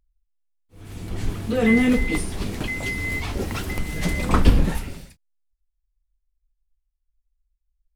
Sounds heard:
subway and metro and underground, rail transport, vehicle